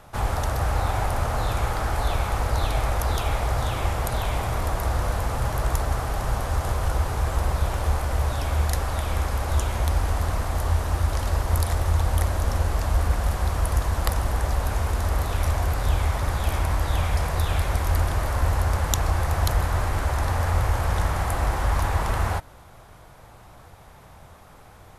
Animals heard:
Northern Cardinal